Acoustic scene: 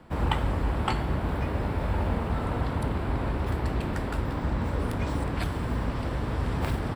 residential area